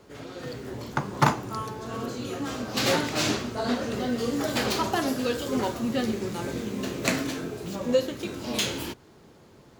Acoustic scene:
restaurant